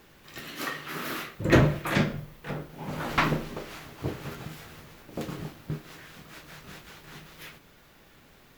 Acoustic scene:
restroom